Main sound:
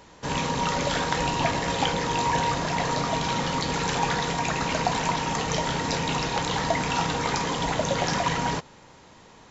pump